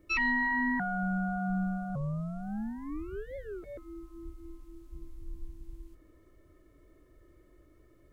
20060729.lid.pitch
Rode NT4 > MZ-N10 MD
metal, processed